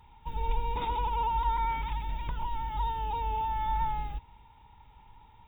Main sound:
mosquito